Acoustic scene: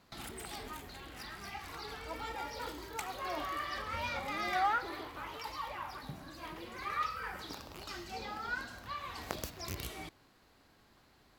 park